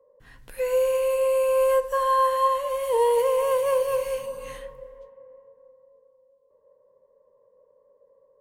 high female vocal singing "breathing"
Me singing "breathing". Compression, eq adjustments and reverb added. 90bpm 4/4 time.
Thank you for remembering to credit to Katarina Rose in your song/project description. Just write "vocal sample by Katarina Rose" in the project description. It's as easy as that!
Recorded in Ardour, using a t.bone sct-2000 tube mic, and edirol ua-4fx recording interface. Added compression, reverb, and eq adjustments. Any squeaking sounds present are only on the streamed version; the downloadable clip is high quality and squeak-free.